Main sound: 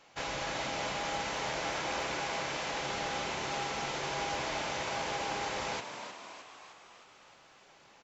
fan